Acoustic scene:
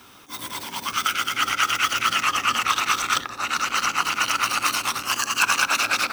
restroom